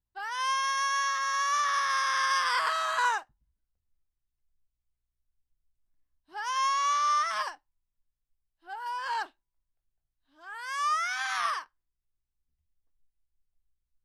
Power up yells
angry, battle, female, fight, grunt, lower, power, scream, up, yell